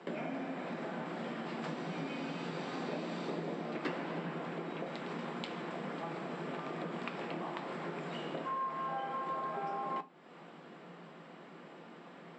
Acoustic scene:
subway station